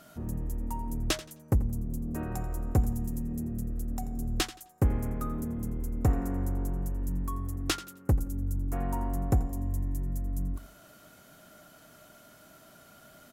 Emotional Trap, Trap, Cinematic 146 BPM A# minor Full Mix Audio loop
Emotional Trap, Trap, Cinematic_146 BPM